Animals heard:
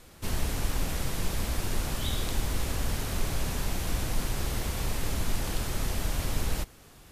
Blue-headed Vireo